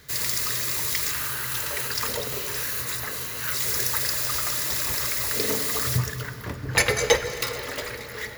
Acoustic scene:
kitchen